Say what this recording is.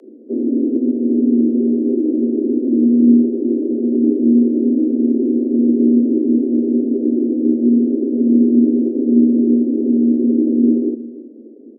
space rumble for satellite in orbit (among others)
soundscape, space, pad, drone, ambient